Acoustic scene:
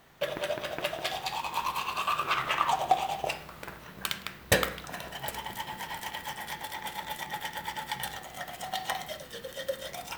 restroom